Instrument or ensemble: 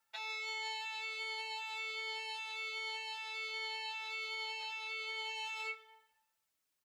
violin